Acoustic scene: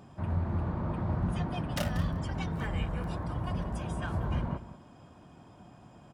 car